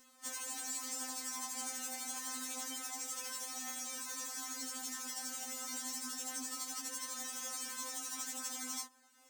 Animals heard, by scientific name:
Omocestus viridulus